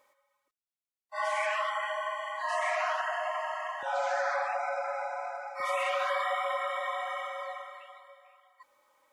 ambient, tense soundscapes and rumbles based on ambient/soundfield microphone recording inside a running train.
sci-fi, noise, strange, ambience, dark, reverb, atmosphere, cinematic, theatre, processed, train, electronic, rumble, soundscape, metro, intro, eerie, subway